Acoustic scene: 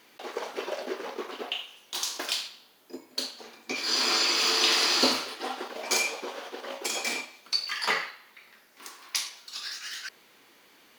restroom